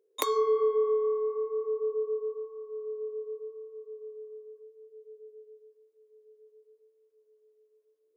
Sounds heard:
chink and clink, glass